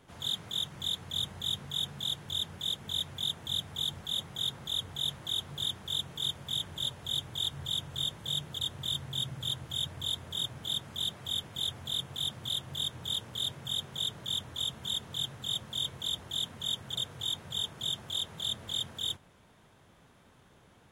EXT NYC - Cricket in Brooklyn
This is a single cricket next to my building in Williamsburg Brooklyn, NYC. This was recorded at night with some ambient traffic sound. Loud, clear cricket sound.
Recorded with Shure MV88 in Mid-side, converted to stereo. Cricket is slightly off center to the L side.
ambience, city, night, background, BK, field-recording, NYC, atmos, Brooklyn, New-York, ambiance, Cricket, atmosphere, ambient, background-sound, traffic